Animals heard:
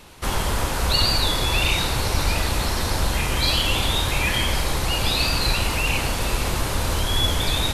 Eastern Wood-Pewee, Great Crested Flycatcher